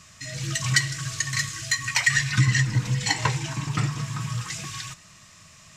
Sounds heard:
cutlery dishes, phone ringing, running water